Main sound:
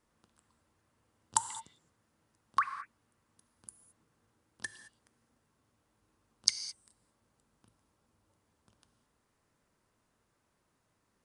drip